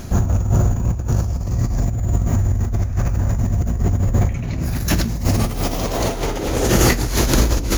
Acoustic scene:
elevator